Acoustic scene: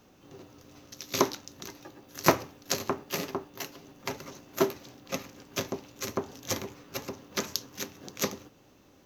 kitchen